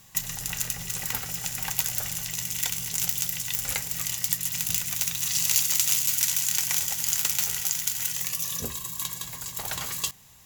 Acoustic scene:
kitchen